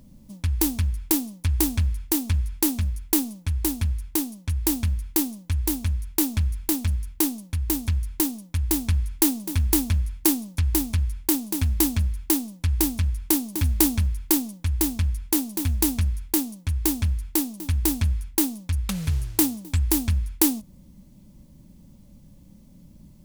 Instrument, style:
drum kit, latin